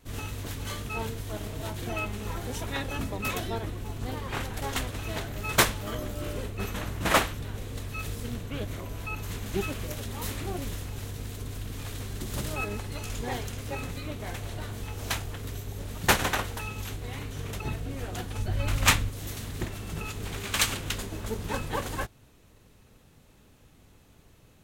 Dutch supermarket
A walk through a dutch supermaket with my Sennheiser Ambeo headset. Halfway the file I'm waiting at the cash desk and recorded some dutch chitchat.